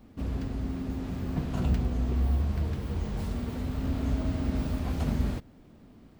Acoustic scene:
bus